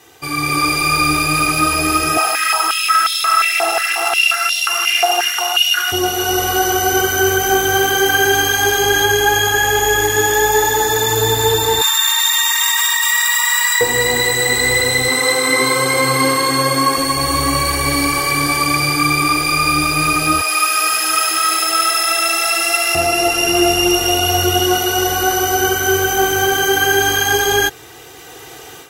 Pitch Paradox up
This is an example of the 'pitch paradox' listen to the rising pitch, and it seems to keep rising forever, which is impossible, hence the paradox :)
pitch, rising, shepard-scale